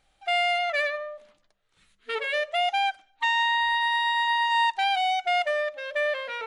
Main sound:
saxophone